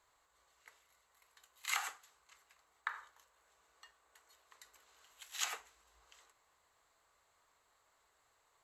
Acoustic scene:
kitchen